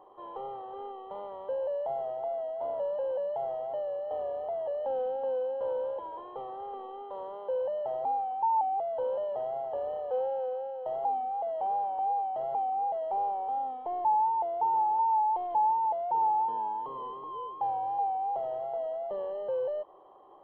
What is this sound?
Ice Cream song (Distressed)
I made this a good while ago. Its supposed to sound like a beaten old ice cream truck that is just barely holding it together. Originally created for a visual joke for a video idea that never got to be. I can't quite remember what I did to the poor song, but it sounds really depressed. It is loopable, although not 100% perfect, but that just adds to the aesthetic I think.
ugly, comedic, horrible, ice-cream, distortion, distorted, tune, synth, melody, music, Chime, funny